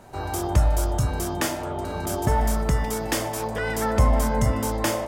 Newtime - electronic music track .
ambience, ambient, atmosphere, bass, beat, dance, effect, electro, electronic, loop, loopmusic, music, noise, processed, rhythmic, sound, synth, track, trip-hop, voice